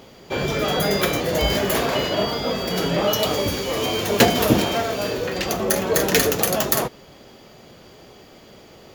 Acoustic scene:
cafe